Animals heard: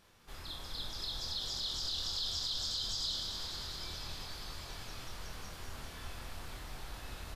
Blue Jay, Ovenbird, Winter Wren